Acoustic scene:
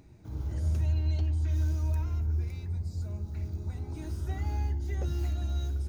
car